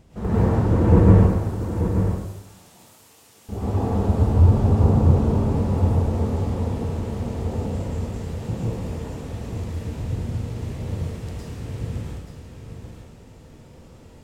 Quick recording of some thunder during light rain. Urban setting with birds quietly chirping in the background. Some heavier water drops can be heard closer to the microphone.
Recorded with a Blue Yeti Pro (stereo mode) with a sock for wind protection through the Scarlett 2i4 interface.